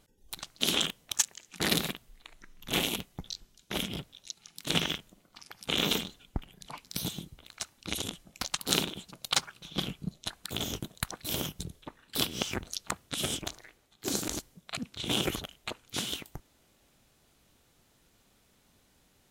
Creature Eat etc.(02) 6/14
Eat, Creature, Growl, Fantasy